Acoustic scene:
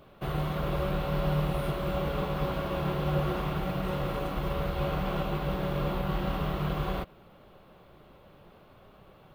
elevator